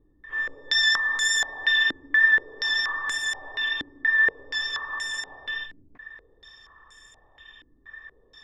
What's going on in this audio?
violin arco vib A5
violin arco vibrato